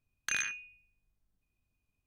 Small tea cup quickly placed on a table and rattling as a result.
Recorded in a basement book and document storage room. Recording hardware: LG laptop, Edirol FA66 interface, Shure SM57 microphone; software: Audacity (free audio editor).